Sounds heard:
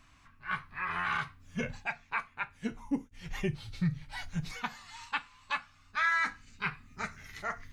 laughter, human voice